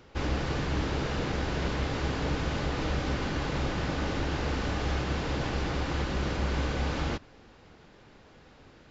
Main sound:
fan